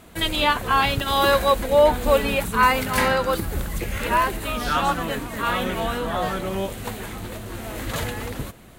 market cologne 13 04 07
Walking across a greengrocer´s and farmer´s market in a suburb of Cologne, Germany. Sellers shouting the prices of goods. Customers walking around and talking, some of them in Turkish, some in the typical Cologne dialect. OKM Binaurals, OKM Preamp, Marantz PMD 751.